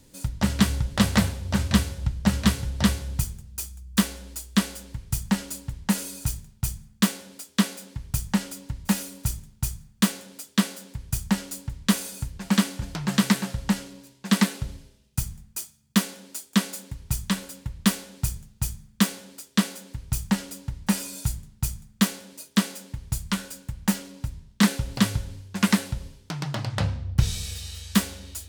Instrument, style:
drum kit, funk